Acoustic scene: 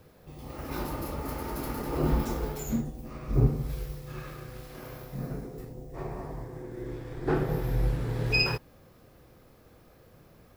elevator